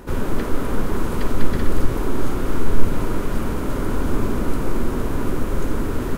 Cold Snowy wind
A cold, snowy wind sound recorded at night with something clacking slightly in the backgorund. Occasional wind gusts hit the microphones, making a nice low frequency sound too.
No processing has been applied other than slight amplification.
remote, winter